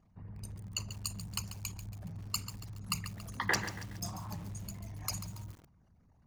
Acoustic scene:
restaurant